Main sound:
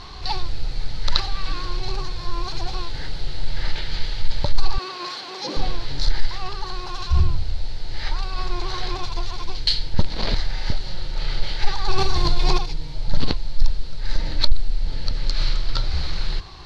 mosquito